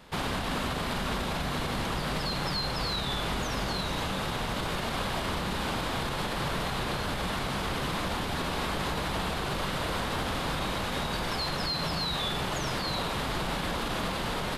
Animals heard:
Cabanis's Ground-Sparrow